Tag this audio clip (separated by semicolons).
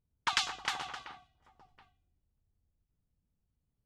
pipe; milano; resonance; field-recording; chiaravalle